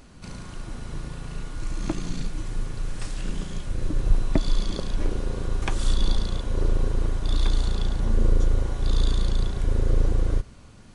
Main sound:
cat meow